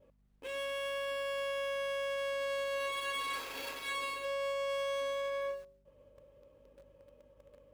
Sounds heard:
bowed string instrument, musical instrument, music